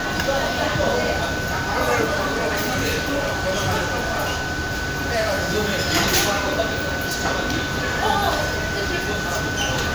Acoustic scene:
crowded indoor